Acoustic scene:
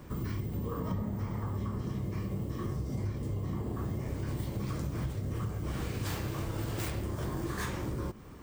elevator